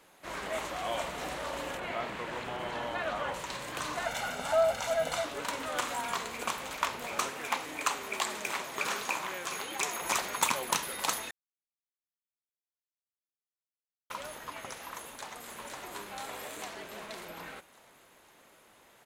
20060413.street.noise02
street ambiance, with people talking and two horse carts passing/ ambiente de calle con gente hablando y dos coches de caballos que pasan